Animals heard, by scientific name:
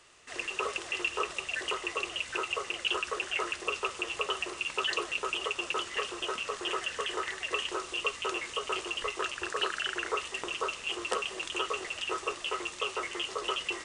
Boana bischoffi, Boana faber, Boana leptolineata, Physalaemus cuvieri, Sphaenorhynchus surdus